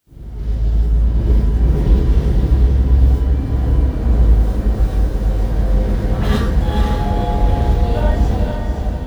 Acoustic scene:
bus